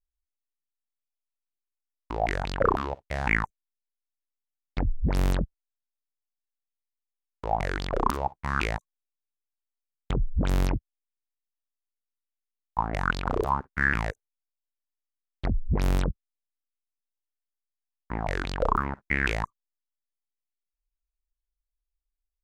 jelly bass i made for jelly makes me happy